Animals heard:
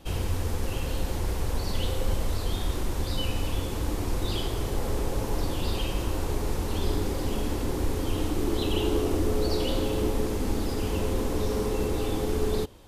Red-eyed Vireo